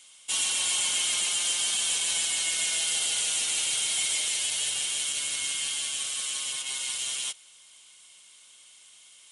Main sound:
bicycle